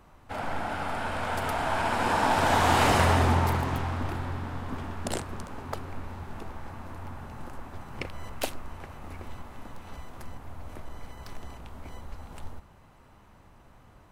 WALKING STREET SUBURB 02
A recording of myself walking through a quiet suburb with a Tascam DR-40
suburb, street, walking